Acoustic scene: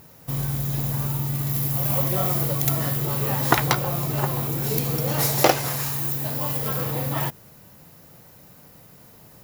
restaurant